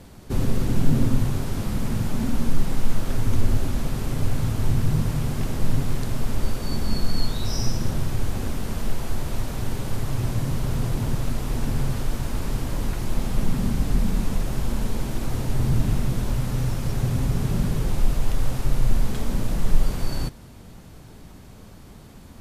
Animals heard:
Black-throated Green Warbler